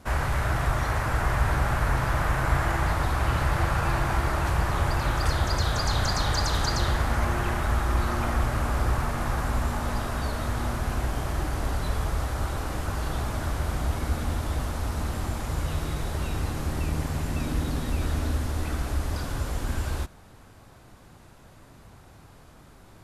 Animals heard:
American Crow, Northern Cardinal, Ovenbird